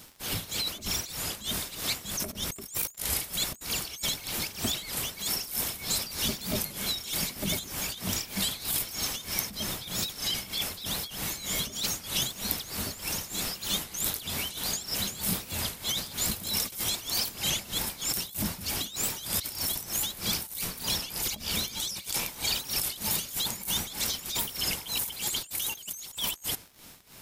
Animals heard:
Red-billed Firefinch, Red-cheeked Cordonbleu